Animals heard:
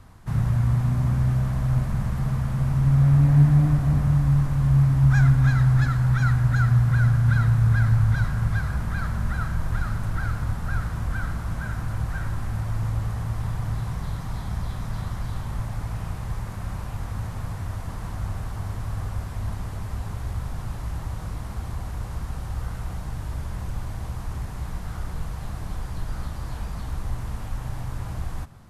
American Crow